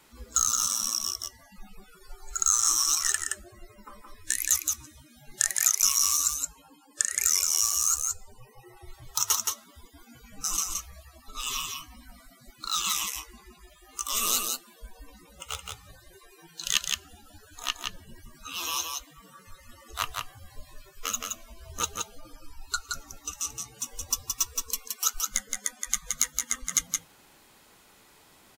comb teeth zip
running my nails along the teeth of a comb